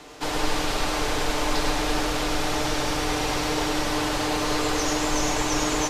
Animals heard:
Black-and-white Warbler, Dark-eyed Junco